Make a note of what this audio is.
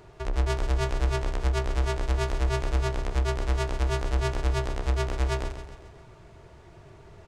Bass-Middle
A bassline I created from synthesizing a simple bassline.